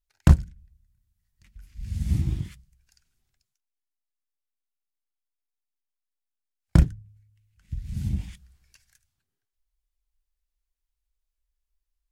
Placing a gun on the table and pulling it off
slide, draw, revolver, place, gun, pull